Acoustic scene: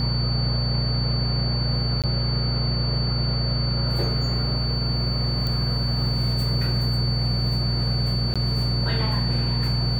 elevator